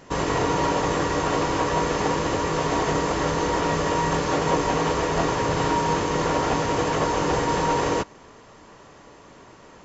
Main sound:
pump